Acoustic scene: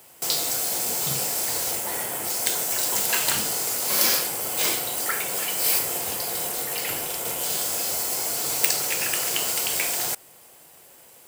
restroom